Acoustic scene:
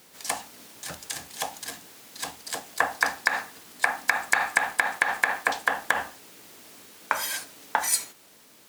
kitchen